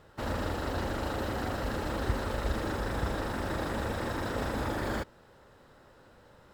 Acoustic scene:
street